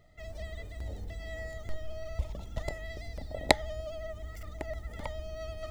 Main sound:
mosquito